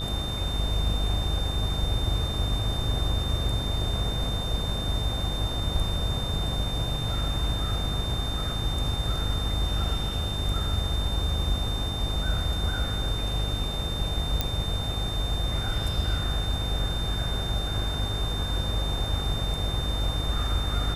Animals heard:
American Crow